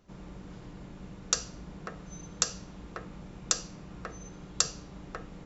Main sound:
valve